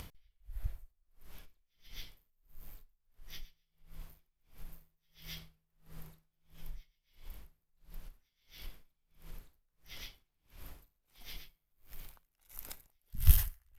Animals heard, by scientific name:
Pterophylla camellifolia